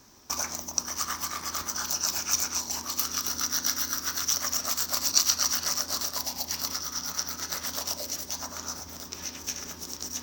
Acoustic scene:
restroom